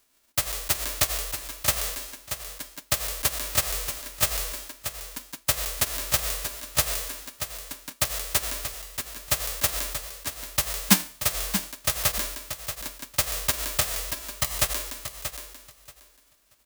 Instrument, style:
drum kit, afrobeat